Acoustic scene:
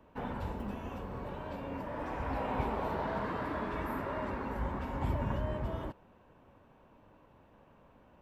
street